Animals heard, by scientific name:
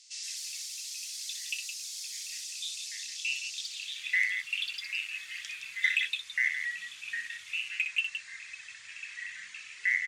Boana bischoffi, Leptodactylus latrans, Sphaenorhynchus surdus